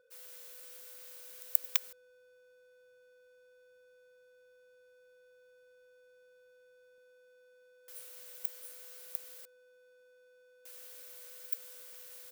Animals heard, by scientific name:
Poecilimon hamatus